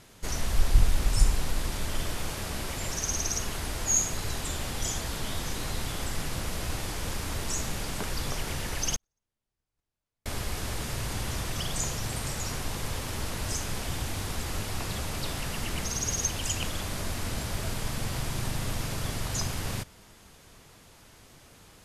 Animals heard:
House Wren, Rufous-capped Warbler